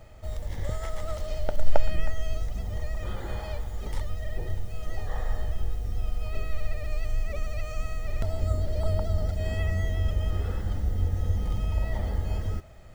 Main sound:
mosquito